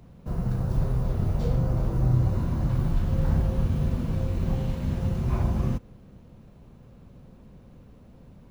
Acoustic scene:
elevator